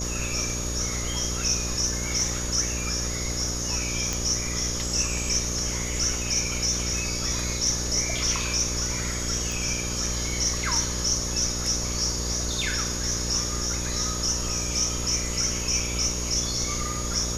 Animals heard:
Chestnut-winged Foliage-gleaner, Hauxwell's Thrush, Russet-backed Oropendola, Undulated Tinamou, White-winged Becard